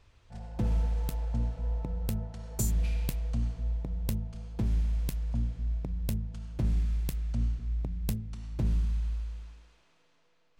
cool swing.
Synths:Ableton live,reason,kontakt.
Sounds download: